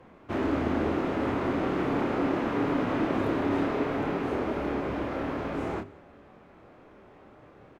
USJ Architecture Field Recording - Group 2 (2016)
Field Recording for the “Design for the Luminous and Sonic Environment” class at the University of Saint Joseph - Macao SAR, China.
The Students conducting the recording session were: Eugenio Fiumi and Sara Faria Rodesky
Soundscape, University-of-Saint-Joseph, Underground, Macau, Field-Recording